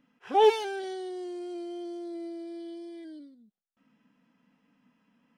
Animal Dog Hound Howl 01
Animal Dog Hound Howl
Animal, Dog, Hound, Howl